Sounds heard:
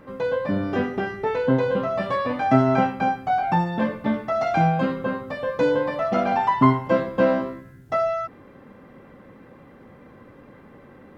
piano, keyboard (musical), musical instrument, music